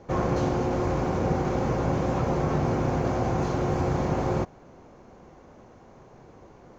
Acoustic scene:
subway